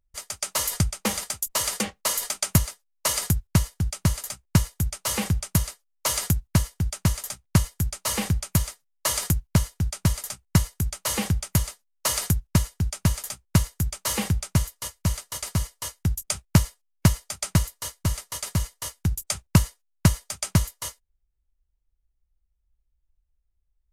Drums track of Otwo instrumental